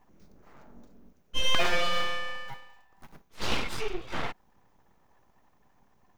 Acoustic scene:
elevator